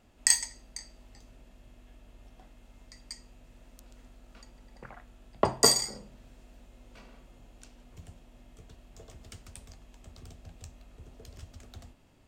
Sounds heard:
cutlery dishes, keyboard typing